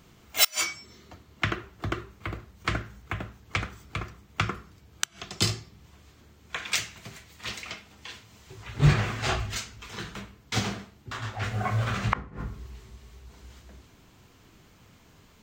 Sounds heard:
cutlery dishes, wardrobe drawer open close